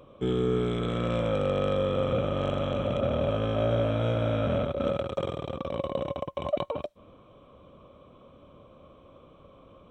Weird Monster Noise
Monster, Noise, Weird